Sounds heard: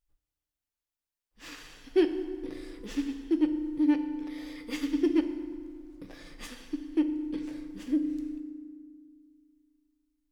chuckle and chortle, laughter, human voice